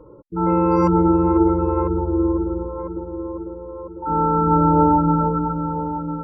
Guitar swell 1
Some guitar chords with volume pedal and fx
ambient, guitar, delay